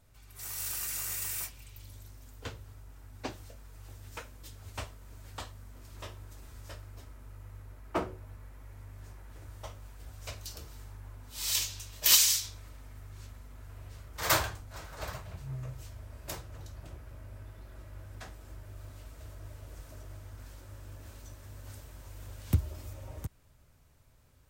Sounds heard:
cutlery dishes, footsteps, running water, window open close